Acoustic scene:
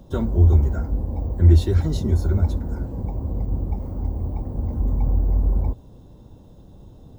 car